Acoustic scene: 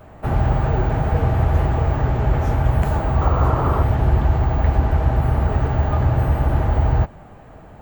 bus